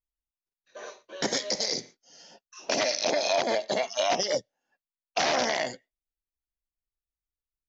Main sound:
cough